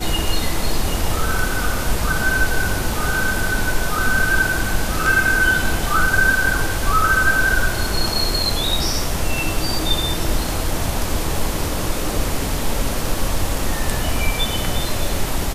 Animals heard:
Black-throated Green Warbler, Common Loon, Hermit Thrush